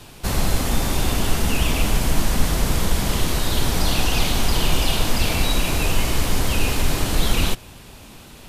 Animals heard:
American Robin, Black-capped Chickadee, Ovenbird, Red-eyed Vireo